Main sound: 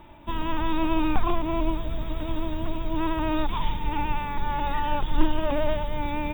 mosquito